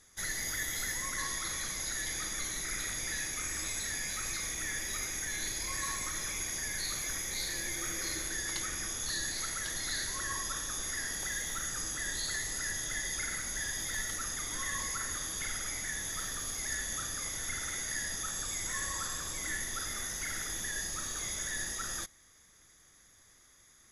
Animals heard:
Amazonian Motmot, Black-fronted Nunbird, Collared Forest-Falcon